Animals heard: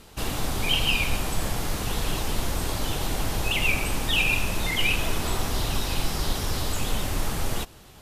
American Robin, Ovenbird, Red-eyed Vireo